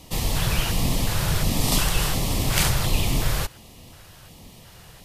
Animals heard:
Red-eyed Vireo